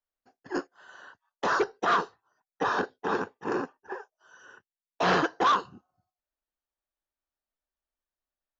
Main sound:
cough